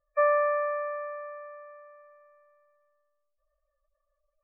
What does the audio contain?
011-JEN Pianotone -D5
Jen Pianotone 600 was an Electronic Piano from the late 70s . VOX built a same-sounding instrument. Presets: Bass,Piano and Harpsichord. It had five octaves and no touch sensivity. I sampled the pianovoice.